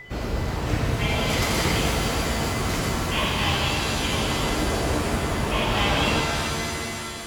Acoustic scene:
subway station